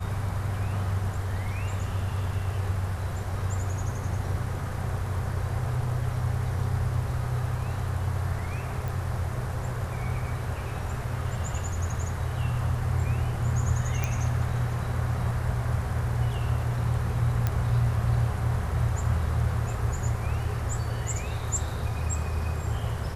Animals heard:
Black-capped Chickadee, Northern Cardinal, Song Sparrow